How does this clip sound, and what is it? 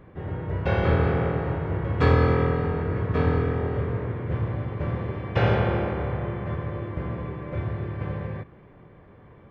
Dark Thriller piano #1
Dark, 1, tragic, thriller, darkness, evil, murdered, piano